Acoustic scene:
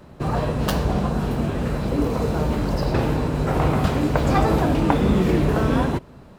subway station